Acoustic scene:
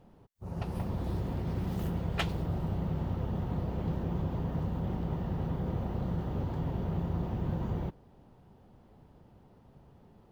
bus